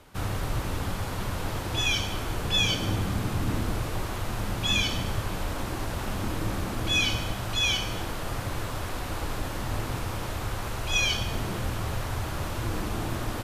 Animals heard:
Blue Jay